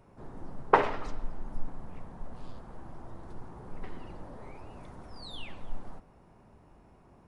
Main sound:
hammer